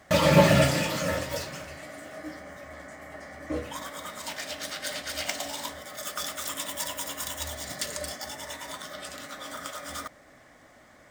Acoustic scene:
restroom